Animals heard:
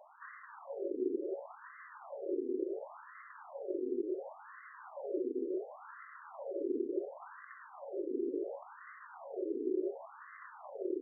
Black-throated Green Warbler, Ovenbird